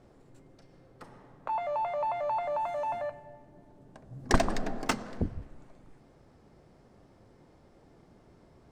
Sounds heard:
bell ringing, door open close